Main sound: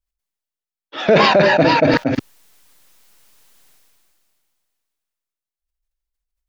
laughter